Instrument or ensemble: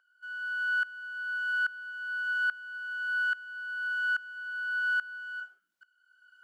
renaissance organ